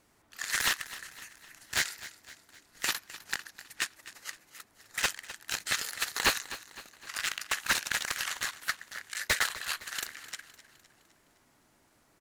Matchbox Handling
Moving a small box of matches in my hands, grabbing and shaking it at various speeds. Around 20 matches are inside the box.
Recorded with Sennheiser ME 64 on Focusrite Scarlett.
If you use my sound I would love to see, how. If you like, share your project.
Box, Burning, Fire, Flame, Ignite, ignition, Light, Lighting, Match, Matchbox, Match-Box, Matches, Matchsticks, Moving, Phosphorus, Rattling, Starting